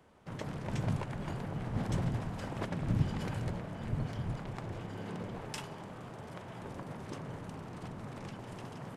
Noon atmo on the National Mall in Washington D.C. next to the Washington Monument. The recorder is on the inner ring path around the monument, facing south towards the Monument itself. It is very windy, and gusts of wind are rattling the flagpoles placed around the Monument.
Recorded in March 2012 with a Zoom H2, mics set to 90° dispersion.